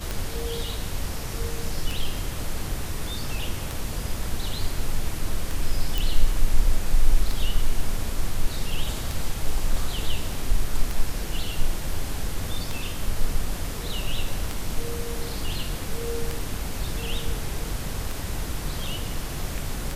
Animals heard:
Golden-crowned Kinglet, Mourning Dove, Red-eyed Vireo